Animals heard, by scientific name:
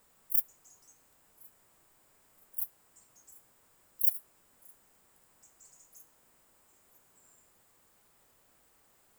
Pholidoptera griseoaptera